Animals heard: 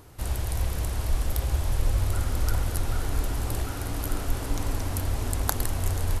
American Crow